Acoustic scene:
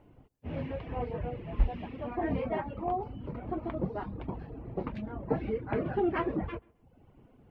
cafe